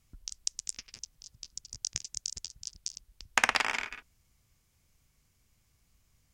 Dice Rolling - Dungeon and Dragons
Two dices rolling. (dungeon and dragons dice, d12 and d20.)